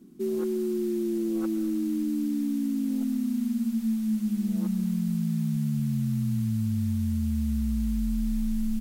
This sound is made with Csound. I used 5 instruments on it:
- White noise that change from L channel to R channel
- 2 sinewaves that make a glissando
- Another sinewave that does a crescendo
Crescendo, csound, Dsikin, Glissando, Panoramizacion, Whitenoise